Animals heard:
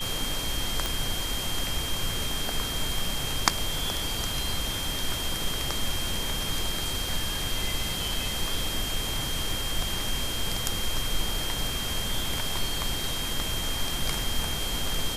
Hermit Thrush